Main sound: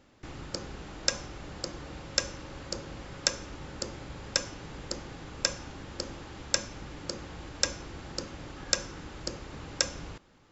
valve